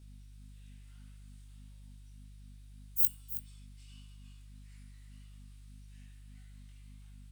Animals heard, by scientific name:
Poecilimon affinis